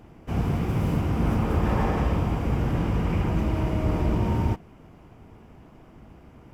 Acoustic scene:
subway